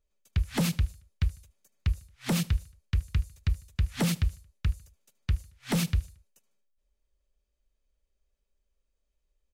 Dubstep Drum Loop(140bpm)
140, 140bpm, dub-step, dubstep